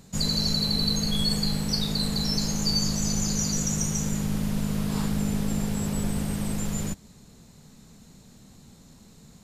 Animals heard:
Golden-crowned Kinglet, Winter Wren